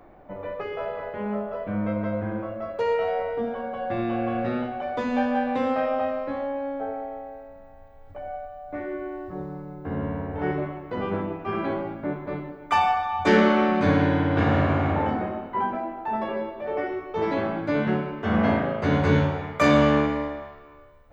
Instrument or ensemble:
solo piano